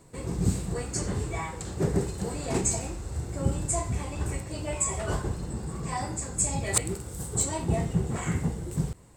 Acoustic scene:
subway